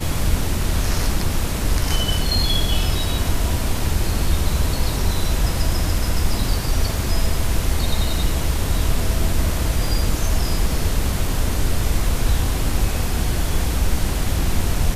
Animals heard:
Hermit Thrush, Winter Wren